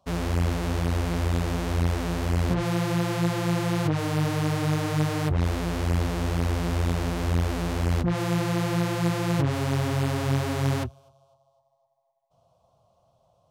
dnb reese
Traditional Drum&Bass (dnb) reese synth made in Absynth 4